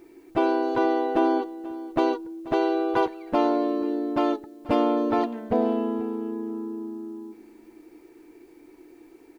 guitar chord rhytam 1
Improvised samples from home session..
pattern, licks, acid, guitar, groovie, fusion, jazz, jazzy, funk